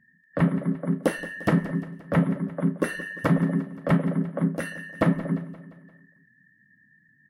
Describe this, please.
Ethnic Drum Loop - 8
Hand drum loop.
ethnic, hand, loop